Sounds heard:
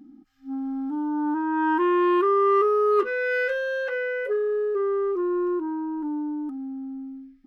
wind instrument and woodwind instrument, musical instrument, music